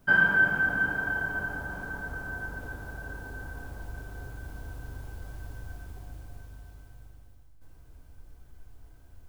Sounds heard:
piano, keyboard (musical), musical instrument, music